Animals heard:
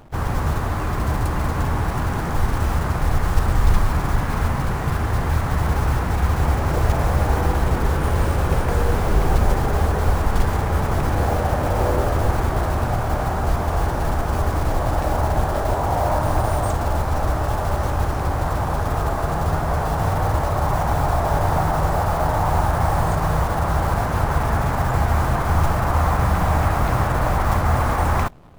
Tufted Titmouse